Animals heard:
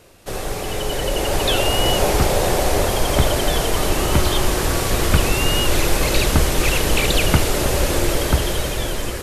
Blue-naped Mousebird, Brubru